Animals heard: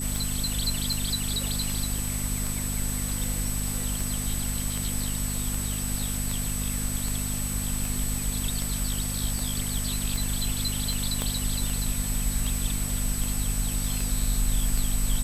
Eurasian Skylark, Hawaii Amakihi